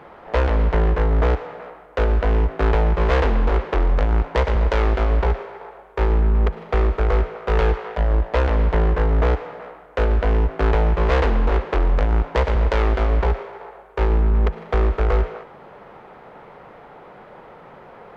CENTAURI BASS
bass, Dub, dubstep, edm, effect, free-bass, LFO, low, sub, wobble, Wobbles